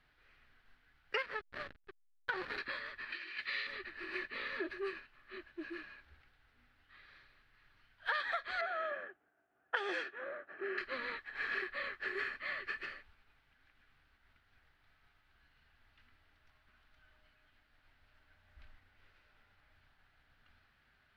Female stabbed gasp
air, voice